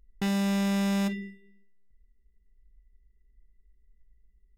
Alarm-04-Long
Alarm to use with a loop